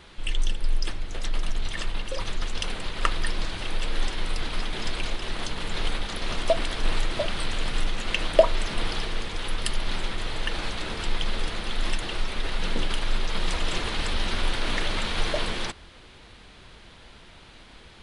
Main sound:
rain